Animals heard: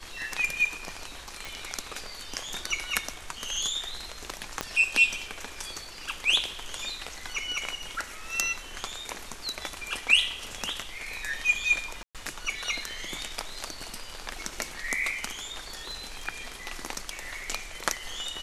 Iiwi, Omao